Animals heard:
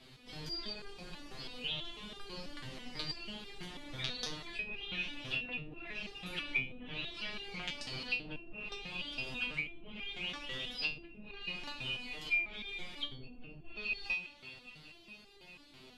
Apapane, Iiwi, Northern Cardinal